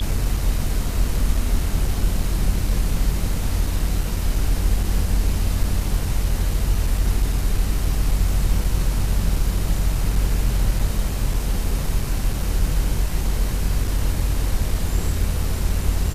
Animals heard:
Golden-crowned Kinglet